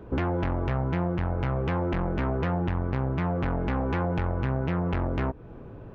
Space chase ambient music
ambient, commnication, cosmos, dream, effect, fiction, fight, future, laser, music, science, sci-fi, space, spaceship, speed, stars, synth, tension, weird